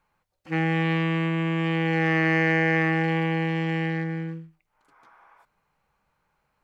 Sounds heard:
wind instrument and woodwind instrument, musical instrument, music